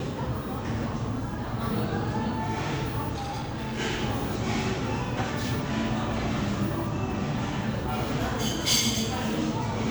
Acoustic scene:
crowded indoor